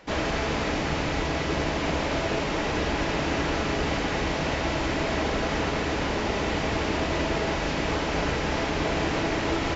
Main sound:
fan